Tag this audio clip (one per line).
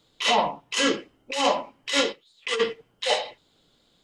Sample
Release
Stiks
Record
Livedrums